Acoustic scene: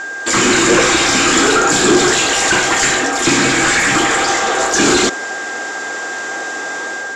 restroom